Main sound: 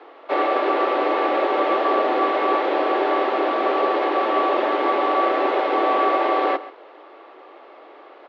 fan